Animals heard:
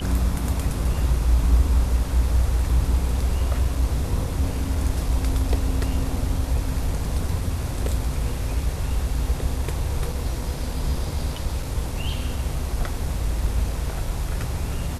Great Crested Flycatcher